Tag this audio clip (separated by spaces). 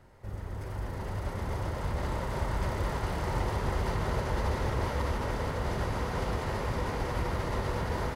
fan switch ventilator